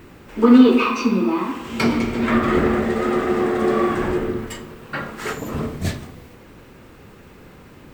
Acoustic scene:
elevator